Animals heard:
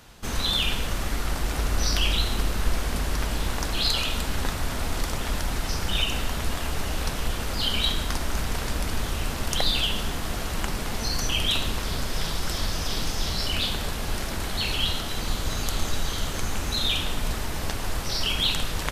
Black-and-white Warbler, Ovenbird, Red-eyed Vireo